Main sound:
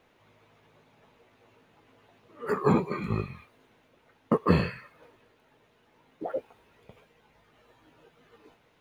throat clearing